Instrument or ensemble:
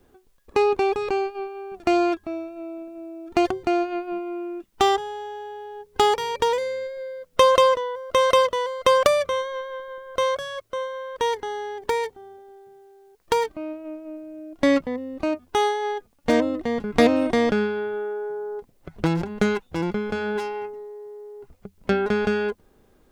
acoustic guitar